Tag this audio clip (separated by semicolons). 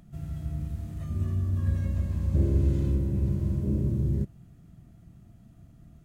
industrial; sound; soundboard; piano